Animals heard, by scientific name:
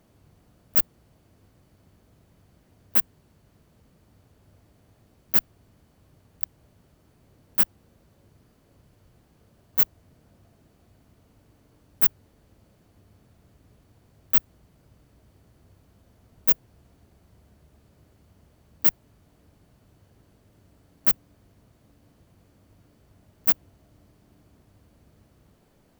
Phaneroptera falcata